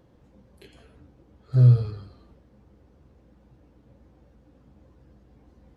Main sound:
sigh